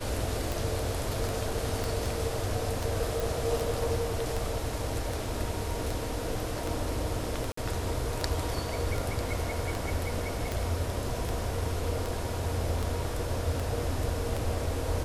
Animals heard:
Northern Cardinal